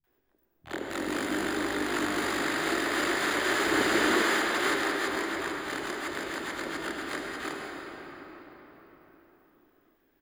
Broken TV - Track 1(10)
Some noises from my broken TV set.
noise, tv, tv-snow